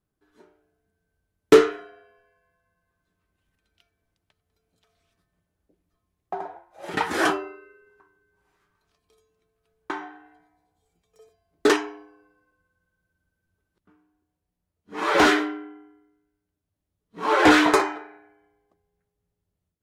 Pots and pans sliding and hitting off one another.